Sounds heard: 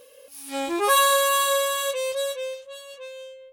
harmonica, musical instrument, music